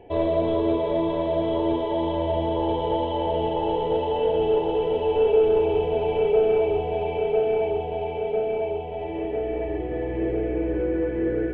evolving drone pad
Infinitely evolving drone made with Ableton and a combination of freeware synths. Sounds a bit like throat singing. Pitch changes are synced to 20bpm. No audio processing has been done other than cross fading.
ambient, haunting, synth, drone, pad, space, soundscape, evolving